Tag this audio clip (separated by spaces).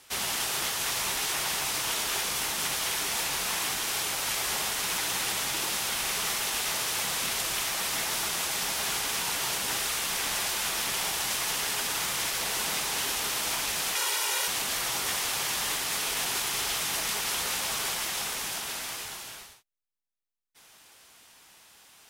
sharp-waterfall field-recording water small-waterfall